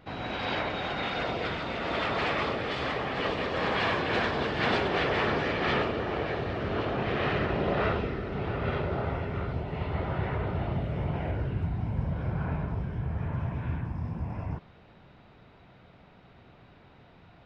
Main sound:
airplane